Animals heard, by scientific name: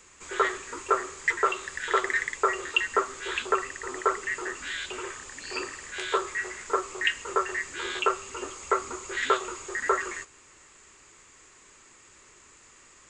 Boana faber, Dendropsophus minutus, Scinax perereca, Sphaenorhynchus surdus